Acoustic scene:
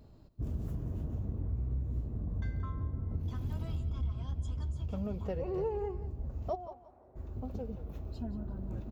car